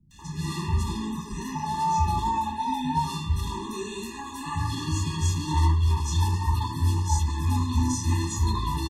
Atmosphere in the beer restaurant "Vegas" in the Omsk, West Siberia, Russia.
People drink and chatting and having fun, clinking glasses, dishes...
Start a new song. People scream.
Recorded: 2012-11-16.
AB-stereo